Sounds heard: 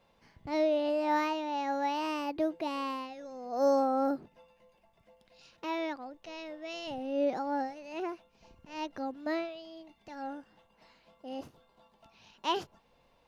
singing, human voice